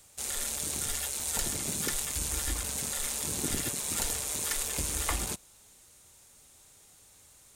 High Speed Wall Crash OS
Mountain-Bike Wall Crash
Mountain-Bike, Wall, Crash